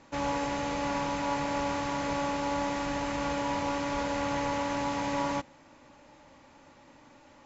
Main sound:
fan